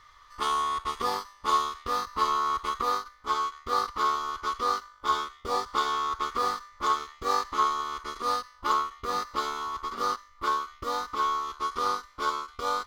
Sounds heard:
harmonica, musical instrument, music